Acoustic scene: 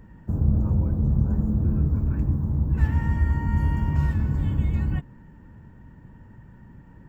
car